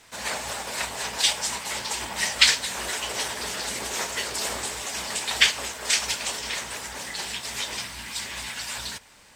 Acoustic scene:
restroom